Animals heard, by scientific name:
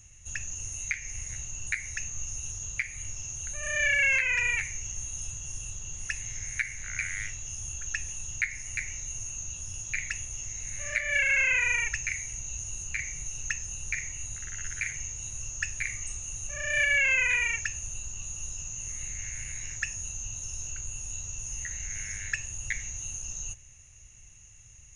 Leptodactylus podicipinus, Physalaemus albonotatus, Pithecopus azureus